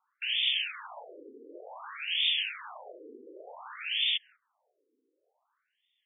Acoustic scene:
residential area